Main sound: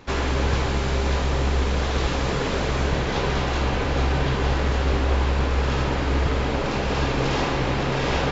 fan